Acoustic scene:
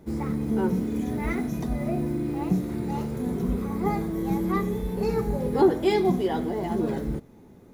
crowded indoor